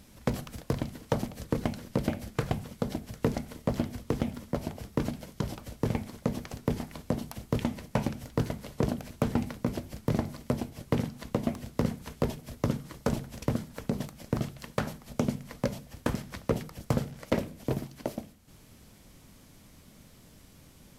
ceramic 14c lightshoes run
Running on ceramic tiles: light shoes. Recorded with a ZOOM H2 in a bathroom of a house, normalized with Audacity.
footstep, footsteps, steps